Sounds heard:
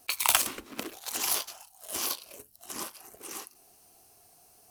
chewing and mastication